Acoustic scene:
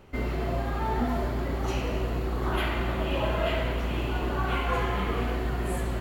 subway station